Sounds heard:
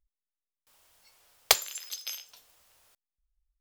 shatter, glass